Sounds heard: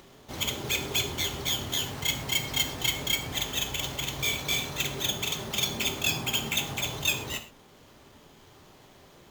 bird, wild animals, animal